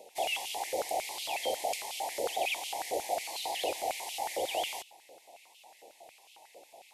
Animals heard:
Red-eyed Vireo